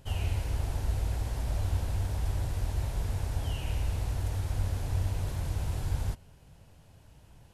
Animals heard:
Veery